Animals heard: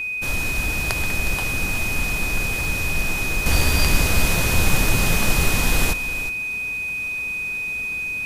Black-throated Green Warbler